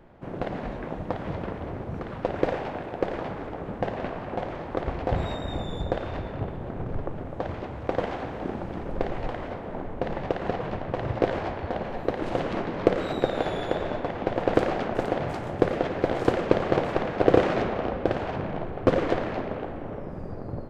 New Years Eve Oslo 2008:9
Fireworks "New Years Eve" Silence 4.33
2009, a, eve, h4, made, new, recorder, recording, year, zoom